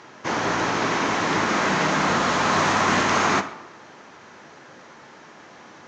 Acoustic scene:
street